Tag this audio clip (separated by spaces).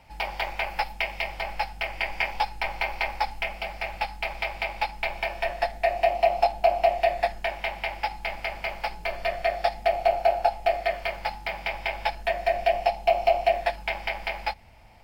spatial bottle panning beatbox